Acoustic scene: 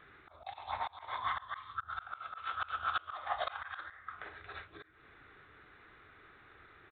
restroom